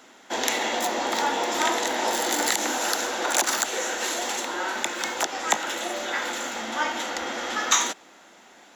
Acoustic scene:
crowded indoor